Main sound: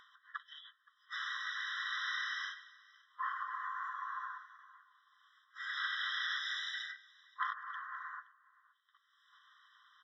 sigh